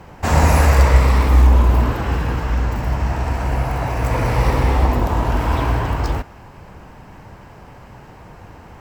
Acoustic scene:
street